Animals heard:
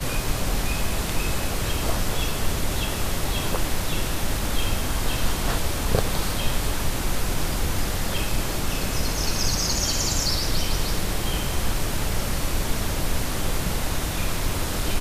American Robin, Nashville Warbler, Northern Parula